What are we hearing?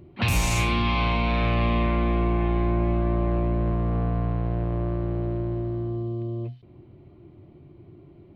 10 Bb death metal guitar hit
Guitar power chord + bass + kick + cymbal hit